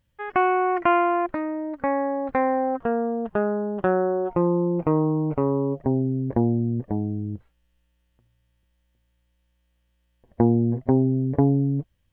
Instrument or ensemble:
electric guitar